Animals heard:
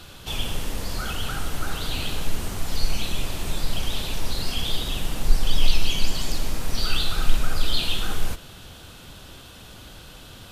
American Crow, Chestnut-sided Warbler, Red-eyed Vireo